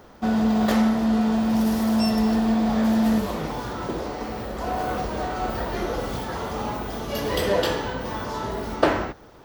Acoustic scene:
cafe